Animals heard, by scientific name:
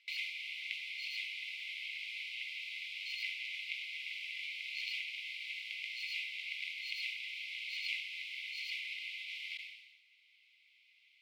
Incertana incerta